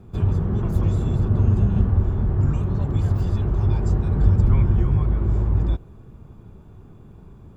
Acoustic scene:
car